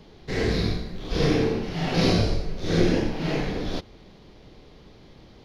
This is me pulling the zipper on one of my leather jackets up and down. It was recorded on my Logitech USB mic and run through Audacity, lowered pretty much as far as it would go, given a medium-set dose of Gverb effect, a pass with the hard limiter, and a bit of bass boost.